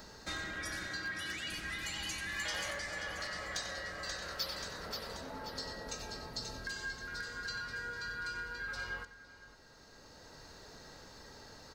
qbist reggae
Sounds ensue
source:
atmospheric, dub, electronic, manipulation, noise, reggae, soundscape, synthesized